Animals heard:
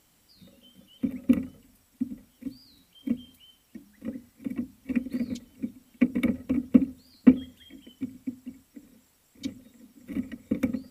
Red-backed Scrub-Robin